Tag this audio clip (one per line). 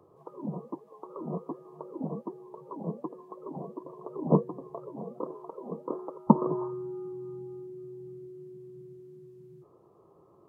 bowl
metal
scrape